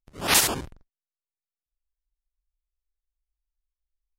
noise swoosh 6 lr
A panoramic swish.
8-bit, digital, effect, electronic, glitch, hit, lo-fi, sfx, sound-design, soundeffect, swish, swoosh, synth, synthesized, video-game, whoosh